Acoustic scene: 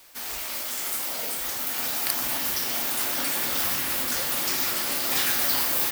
restroom